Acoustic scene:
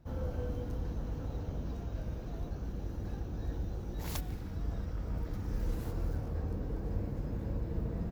car